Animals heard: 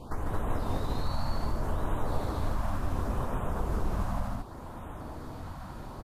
Eastern Phoebe, Eastern Wood pewee, Red-eyed Vireo